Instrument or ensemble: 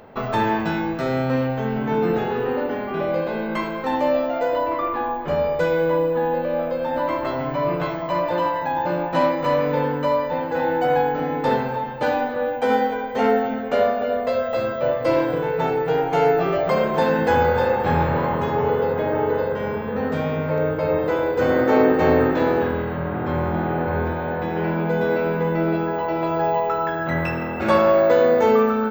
solo piano